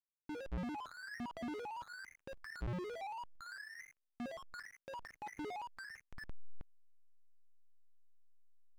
Audio demonstration of the shell sort algorithm from a Quick Basic 4.5 example program called SORTDEMO.BAS